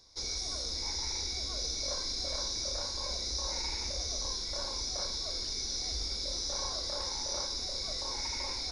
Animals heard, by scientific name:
Boana albopunctata, Boana lundii, Physalaemus cuvieri